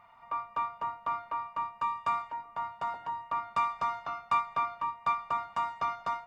Song5 PIANO Fa 3:4 80bpms
80, beat, blues, bpm, Chord, Fa, HearHear, loop, Piano, rythm